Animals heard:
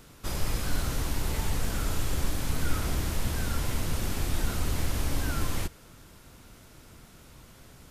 American Herring Gull, Black-throated Green Warbler